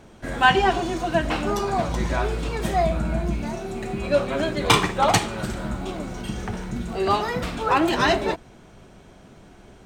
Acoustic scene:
crowded indoor